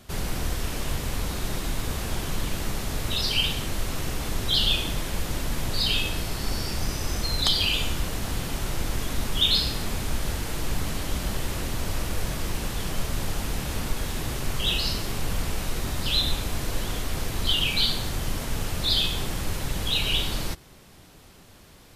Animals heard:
Black-throated Green Warbler, Red-eyed Vireo